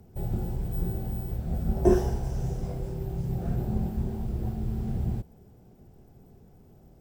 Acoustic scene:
elevator